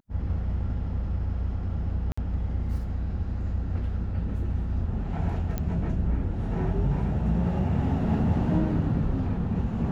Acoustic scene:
bus